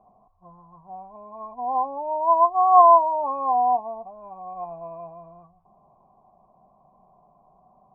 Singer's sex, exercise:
male, scales